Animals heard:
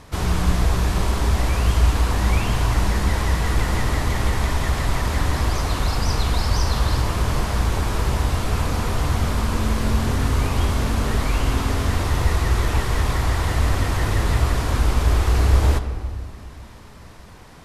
Common Yellowthroat, Northern Cardinal